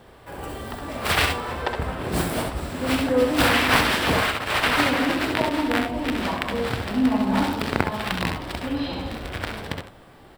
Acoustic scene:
subway station